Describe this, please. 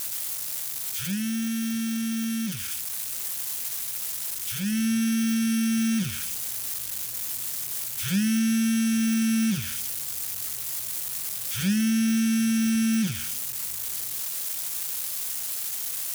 The vibration from my old beloved Nokia 8210 (rest in peace).
(discovered this recording in the vastness of old hard disks)